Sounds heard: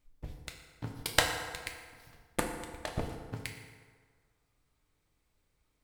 clapping, hands